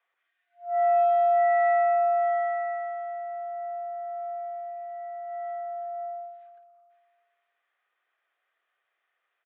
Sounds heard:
wind instrument and woodwind instrument, musical instrument, music